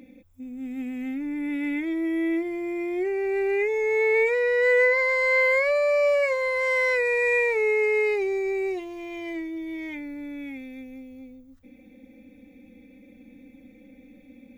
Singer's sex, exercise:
male, scales